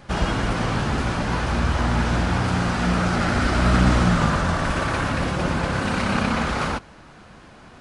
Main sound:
car